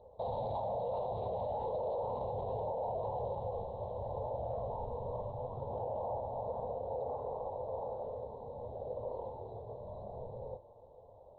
Field recording: two F16 fighter jets taking off from runway at Leeuwarden airbase Netherlands.
aeroplane, aircraft, F16, fighter, fighter-jet, flying, jet, military, plane, take-off, takeoff